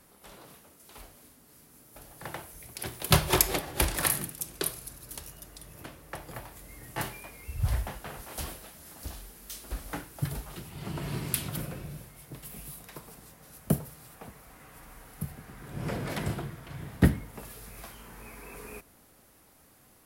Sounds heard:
footsteps, wardrobe drawer open close, window open close